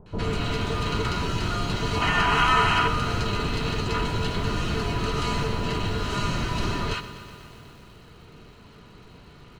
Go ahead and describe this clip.
water on a stove
A before-boiling sound of water in a pot on a stove.
When I first heard it,I took it as a nice guiter sound on a radio somewhere far away.
Recorded with Rode NT-1A,Roland FA101,macbook pro and Tracktion 4.1.8.
file.
boil, water, stove, pan, before-boiling, pot